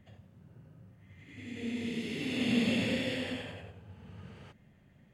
I made disgusting noises with my mouth to sound like a monster and did some pitch lowering and what not.
grrroooahhhhsuuguhhhh aaaaaaauhhh ggghhuuhaaa *monster for "use the sound file for whatever you want"